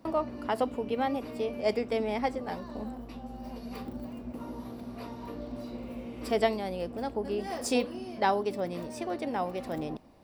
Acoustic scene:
cafe